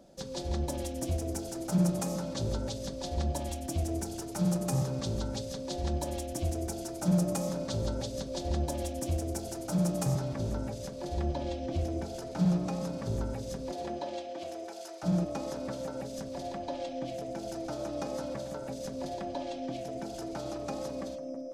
a sample with a african rythm combined with a cello and synthesize notes. Made with Ableton